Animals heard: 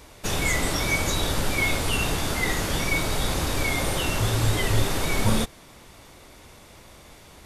Chestnut-capped Brushfinch, Yellow-backed Oriole